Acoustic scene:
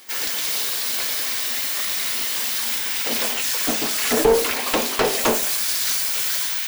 kitchen